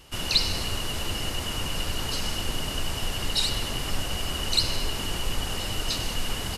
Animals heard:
Black-headed Saltator